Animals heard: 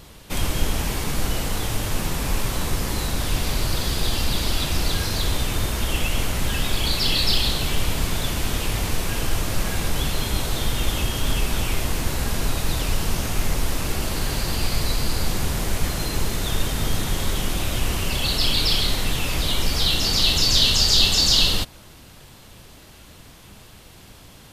American Robin, Black-capped Chickadee, Mourning Warbler, Ovenbird, Pine Warbler, Veery